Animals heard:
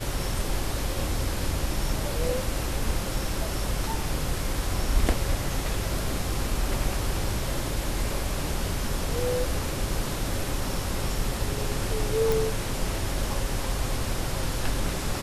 White-tipped Dove